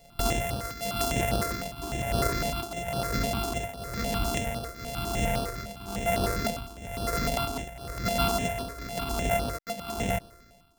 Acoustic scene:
subway station